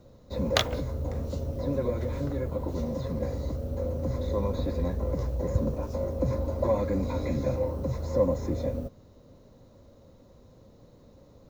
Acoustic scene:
car